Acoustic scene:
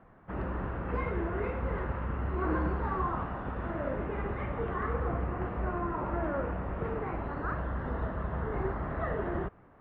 residential area